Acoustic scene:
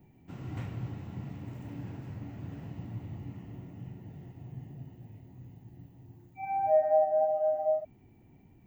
elevator